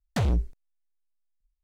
Distorted kick created with F.L. Studio. Blood Overdrive, Parametric EQ, Stereo enhancer, and EQUO effects were used.
beat, hardcore, drumloop, distorted, drum, progression, kick, synth, kickdrum, techno, bass, distortion, trance, melody, hard